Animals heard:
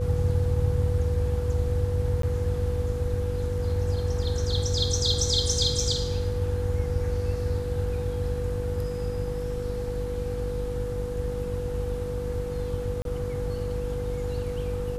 Brown-headed Cowbird, Gray Catbird, Ovenbird